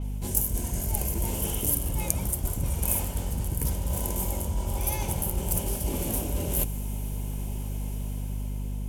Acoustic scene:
residential area